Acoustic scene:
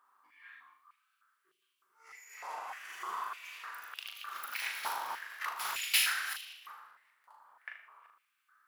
elevator